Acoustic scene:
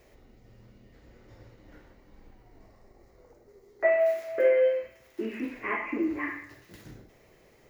elevator